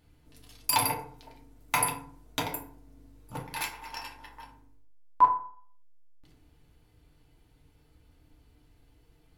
Ice in glass
catering, field-recording, pack, running, stereo, tap, water